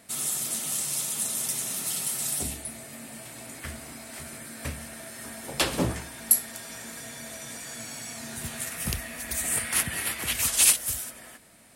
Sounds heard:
footsteps, running water, window open close